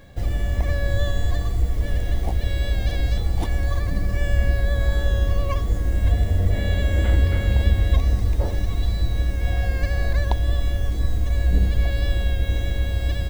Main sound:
mosquito